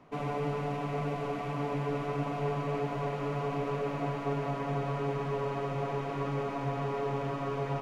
Some parts sound like a locomotive engine.